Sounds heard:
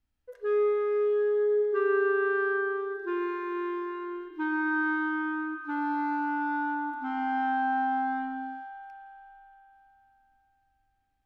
wind instrument and woodwind instrument, musical instrument, music